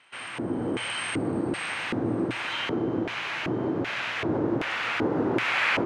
Traffic Avenue and Davenport
recorded on a Sony PCM D50
xy pattern
Avenue, Davenport